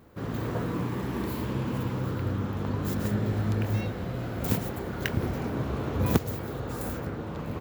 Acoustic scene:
residential area